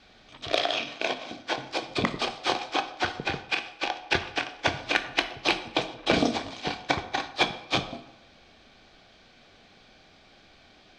Crunching noises
The noise of someone stepping on something crunchy
crunching, crushing, smushing, squashing, squishing, stepping, stomping